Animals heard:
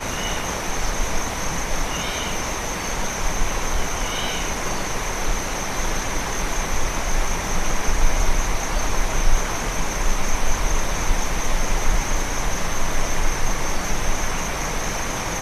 Hamerkop